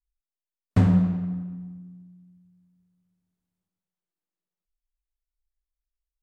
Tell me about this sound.
Davul(Greek ethnic instrument) Beat Recorded in Delta Studios. Double Beat.
Effect used: Organ reflect plus compressor